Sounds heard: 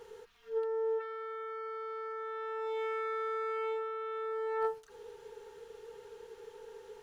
wind instrument and woodwind instrument, musical instrument, music